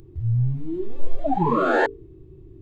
Various samples morphed with FL Studio's granulizer.